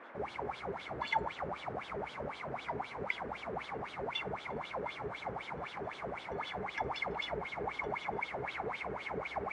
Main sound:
cowbell